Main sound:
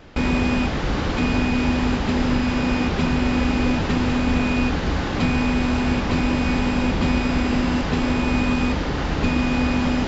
slide rail